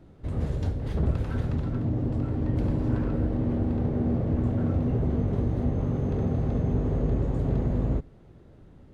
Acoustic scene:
bus